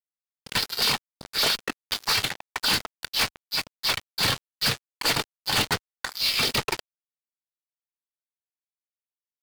Some paper sounds.